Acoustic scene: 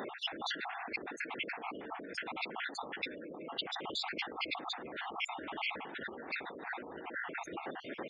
subway